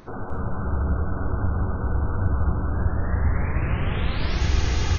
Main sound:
airplane